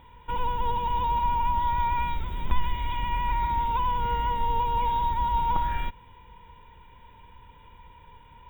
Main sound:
mosquito